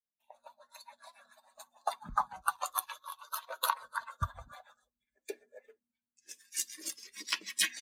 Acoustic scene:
restroom